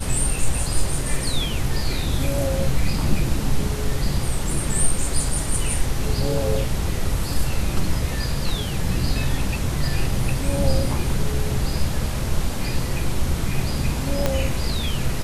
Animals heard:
Chestnut-capped Brushfinch, Rufous-collared Sparrow, unidentified bird